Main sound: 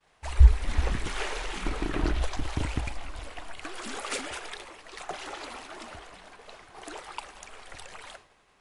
waves